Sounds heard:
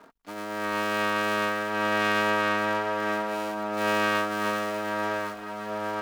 trumpet, brass instrument, musical instrument, music